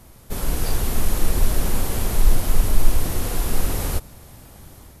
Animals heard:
Hawaii Amakihi